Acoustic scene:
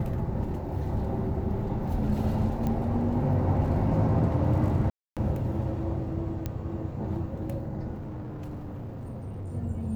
bus